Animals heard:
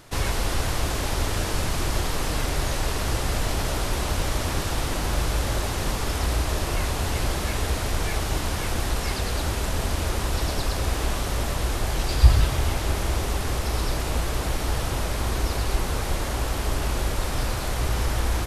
American Goldfinch, White-breasted Nuthatch